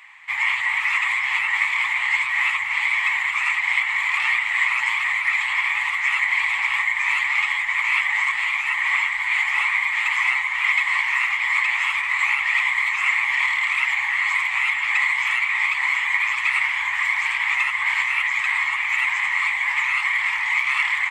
Frogs at night croaking in marsh. Recorded in Vernon BC 5/4/17 on a Zoom H6.